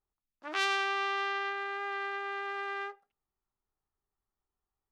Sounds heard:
trumpet, brass instrument, musical instrument, music